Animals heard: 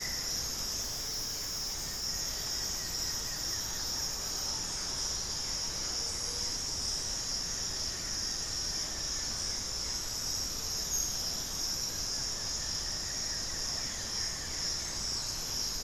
Blue-gray Saltator, Buff-throated Woodcreeper, unidentified bird